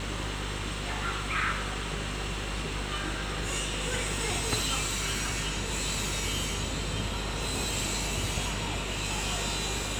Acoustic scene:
residential area